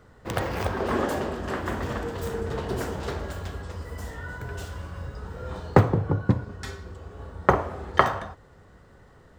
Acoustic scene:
restaurant